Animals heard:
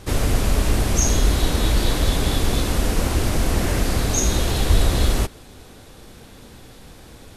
Black-capped Chickadee